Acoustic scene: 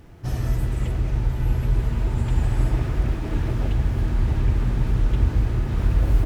car